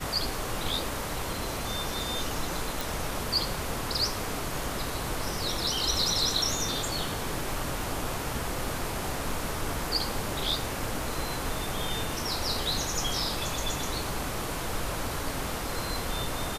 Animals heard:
Dusky Flycatcher, Fox Sparrow, MacGillivray's Warbler, Mountain Chickadee